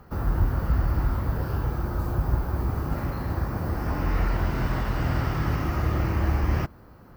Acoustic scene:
residential area